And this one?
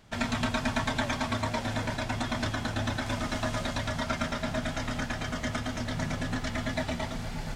A boat with a machine is coming to spread net for fishing. Stereo recording. A Sony Handycam HDR-SR12 has been used. The sound is unprocessed and was recorder in Greece, somewhere in Peloponnese.
boat, boat-with-machine, fishing